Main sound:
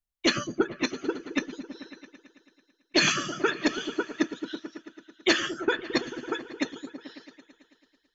cough